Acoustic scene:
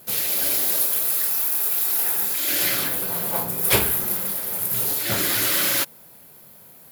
restroom